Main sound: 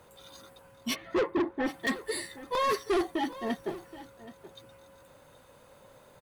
laughter